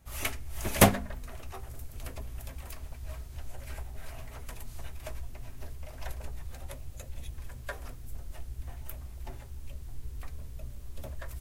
swopping hard drives in a dell OptiPlex 755. I have them mounted such that I simply need remove the one I want and swop it with the main one.